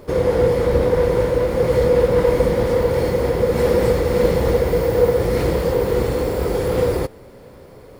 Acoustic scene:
subway